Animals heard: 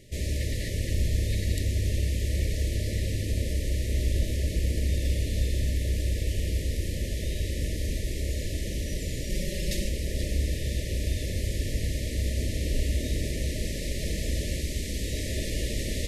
Blue Jay, unidentified bird